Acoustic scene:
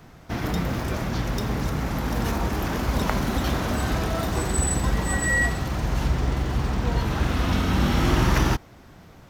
residential area